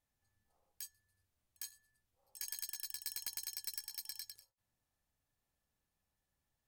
Maquina tragamonedas
Sound of a slotmachine when someone win.
coins, winner